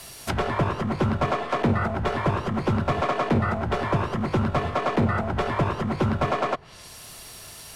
Hardbass
Hardstyle
Loops
140 BPM